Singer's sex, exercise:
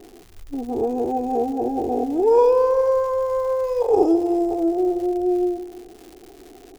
male, long tones